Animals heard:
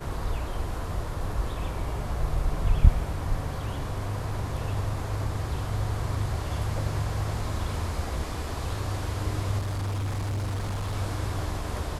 Red-eyed Vireo